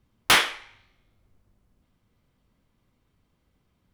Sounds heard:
clapping, hands